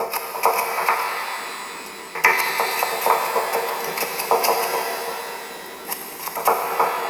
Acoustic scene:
kitchen